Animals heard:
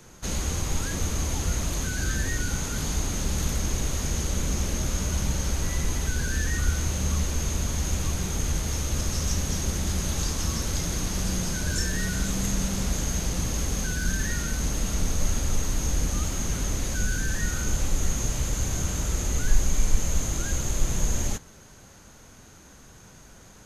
Long-tailed Manakin, Melodious Blackbird, Rufous-capped Warbler, unidentified bird